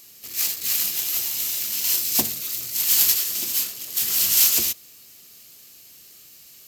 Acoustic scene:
kitchen